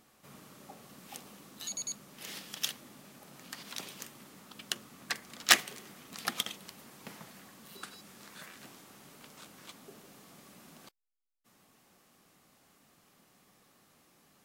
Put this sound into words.
MySounds GWAEtoy Doorunlocking
field, recording